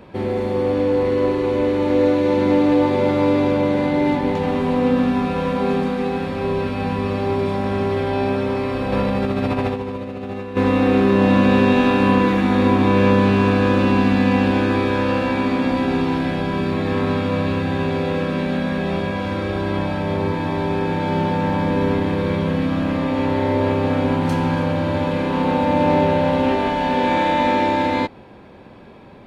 wttmd stringquartet 2layers
The Hague String Variations played some pieces of a composition of mine in 2007. This is part of the introduction and recorded at an exercise session. It was played twice and the two tracks were added on top of each other to make it a bit 'fuller'. Also a reverb was added. This sample was later used as a 'building block' for some electronic music processing work.
atmosphere, cluster, drone, quartet, slow, soundtrack, string